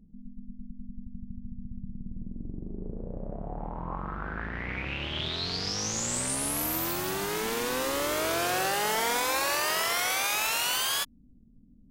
Riser Pitched 05
Riser made with Massive in Reaper. Eight bars long.